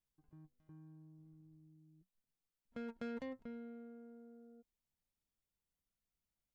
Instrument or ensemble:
acoustic guitar